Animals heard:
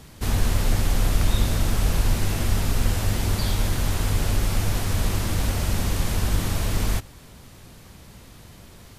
Blue-headed Vireo, Yellow-bellied Flycatcher